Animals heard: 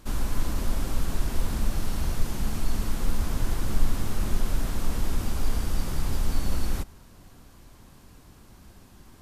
Black-throated Green Warbler, Yellow-rumped Warbler